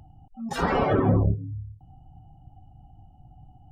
Like the cheerommmm, but longer and not as much contrast. I then removed the unbelievable noise to see what I ended up with. After that, I cut out the parts that sort of sounded cool and these are some of the ones I am willing to let everyone have.
alien, computer-generated, irregularly, short, stab, weird